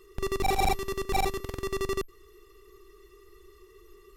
These are TR 505 one shots on a Bent 505, some are 1 bar Patterns and so forth! good for a Battery Kit.
505, a, beatz, bent, circuit, distorted, drums, glitch, hammertone, higher, hits, oneshot, than